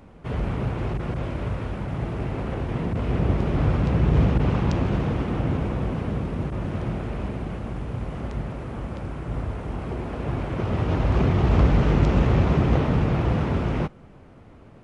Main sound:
waves